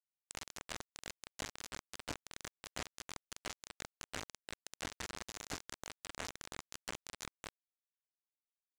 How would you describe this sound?
Made in LMMS. Has a speedstep vibe to it and it's loopable. Have fun with it. :p